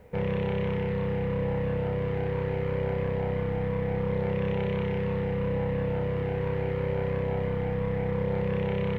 A deep ambient drone created with Nord Modular synth.
sound-design, hum, deep, ambient, peaceful, digital, pad, synth, swell, nord, drone, low